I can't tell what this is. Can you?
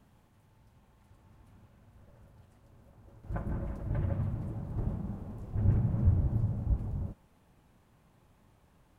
Thunder claps recorded in Alberta, Canada on August 29, 2013. This recording is edited from a single storm.